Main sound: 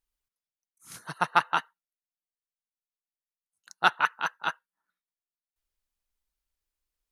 laughter